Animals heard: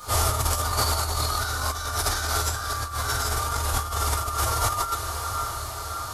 American Crow, Canada Goose, Red-winged Blackbird